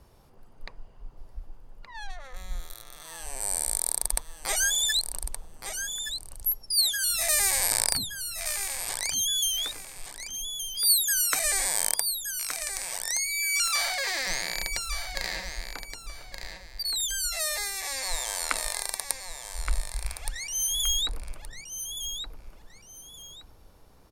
door residential front door squeaky open close loud creak kinda plastic
open, loud